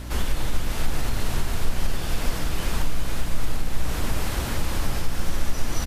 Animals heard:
Black-throated Green Warbler